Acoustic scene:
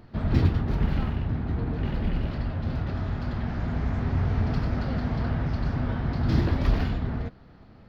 bus